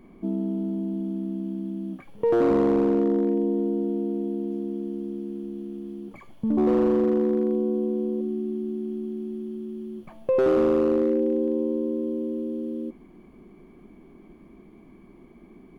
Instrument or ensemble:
electric guitar